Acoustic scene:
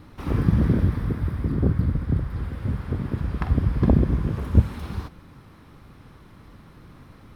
residential area